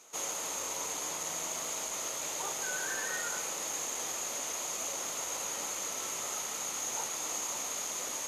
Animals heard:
Long-tailed Manakin